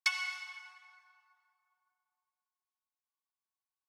Tonal Impact F#
Tonal impact hitting the note F#.
ableton, alternative, drone, electronic, hip-hop, impact, layered, processed, tonal